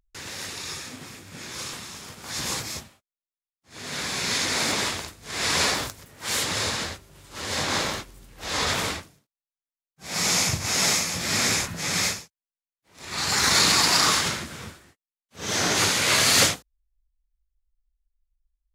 Dragging an object in carpet. Location recording of a dummy being dragged around a flat. Close range recording, stuck a radio mic on it. Mic: Sanken cos11 omnidirectional, Zoom F8 recorder.